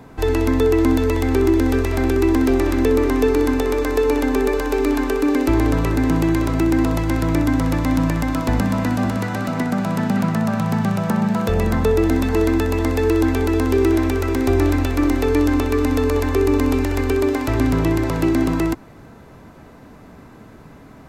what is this
Spiral Arpeggiator by DSQT 160 bpm
Fit for DnB/Dubstep/Trap projects due to its tempo.